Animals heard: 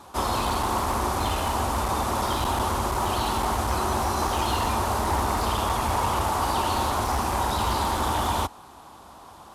Red-eyed Vireo